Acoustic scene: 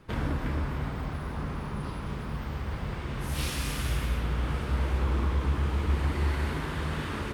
street